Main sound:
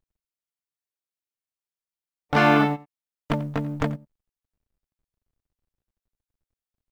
guitar